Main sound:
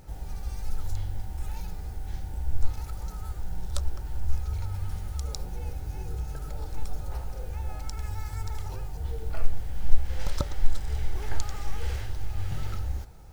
mosquito